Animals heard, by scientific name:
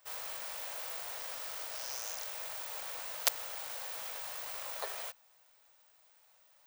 Poecilimon thoracicus